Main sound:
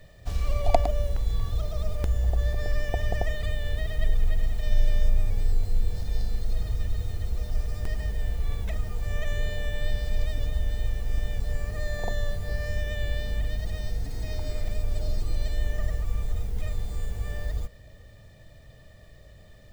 mosquito